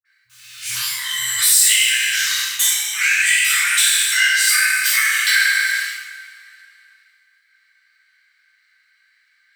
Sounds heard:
speech, human voice